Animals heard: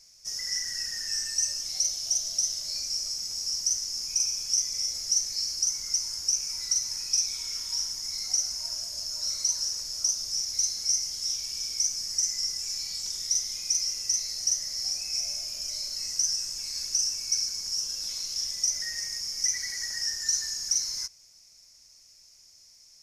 Black-capped Becard, Black-faced Antthrush, Dusky-capped Greenlet, Hauxwell's Thrush, Plumbeous Pigeon, Thrush-like Wren, unidentified bird